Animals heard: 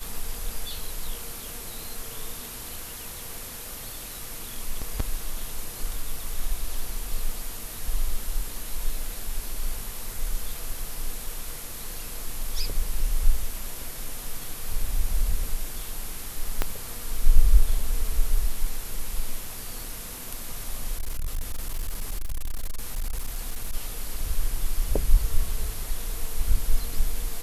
Eurasian Skylark, Hawaii Amakihi